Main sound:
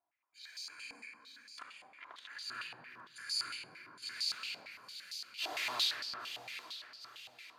throat clearing